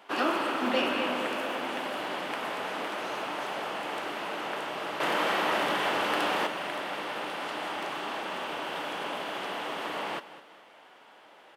Sound of trains in the station